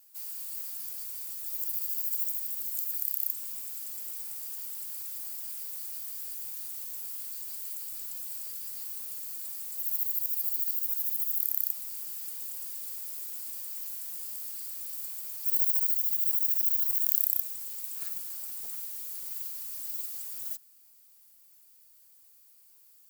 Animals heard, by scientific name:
Poecilimon jonicus